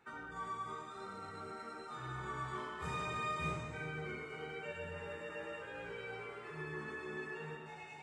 Welte Philharmonic Organ
The World Philharmonic Organ was established in 1916 by the company Welte in New York in cooperation with the Company Skinner built. 1994 acquired the Technik Museum Speyer heavily damaged organ. Since 2001, renovation work at the firm Arnold Pierrot GmbH in Bad Schönborn. The organ has 3 manuals, 36 registers, 2592 whistles, a 10-fold Paternoster role changer, wind pressure system, equipped percussion.
welte-philharmonic-organ, mechanical-music-machine, historical-instruments